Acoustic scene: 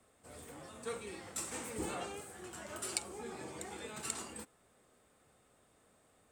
restaurant